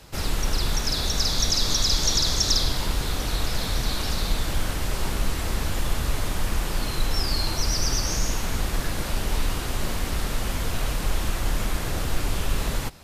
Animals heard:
Black-throated Blue Warbler, Ovenbird